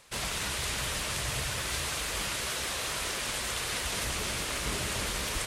rain / light thunder, often
4:40 little cough
process of rain, goes light in end
ambience, natura, rain, thunder